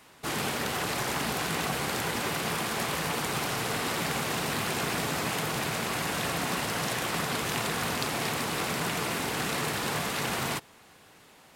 Ambiance Waterfall Small Close Loop Stereo
Waterfall - Small Size - Close Recording (loop)
Gear : Sony PCM D100
field-recording, water, loop, relaxing, pcmd100, ambiant, nature, recording, clean, flow, stream, sony, watefall, close, creek, ambient